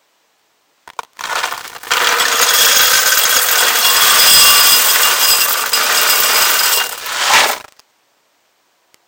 HouseholdSamples Coffee Beans
A recording I made of coffee beans being dumped into a glass grinder carafe.
ambient, beans, coffee, field-recording, percussive